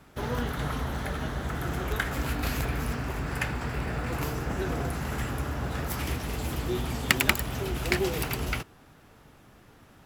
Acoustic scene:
crowded indoor